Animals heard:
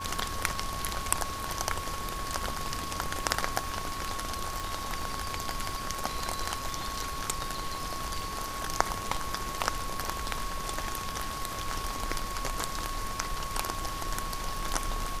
Winter Wren